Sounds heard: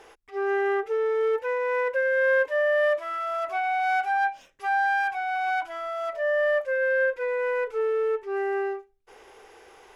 wind instrument and woodwind instrument, musical instrument, music